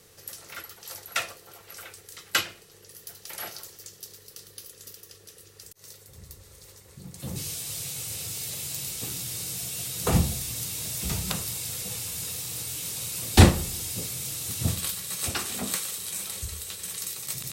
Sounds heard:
door open close, keychain, running water